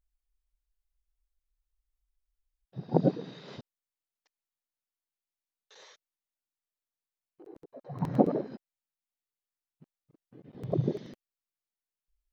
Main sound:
sigh